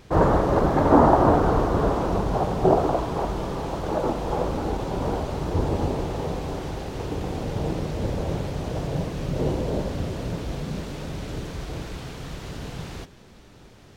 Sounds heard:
thunder, rain, water, thunderstorm